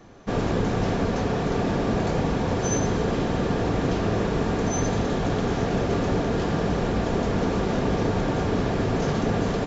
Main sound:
fan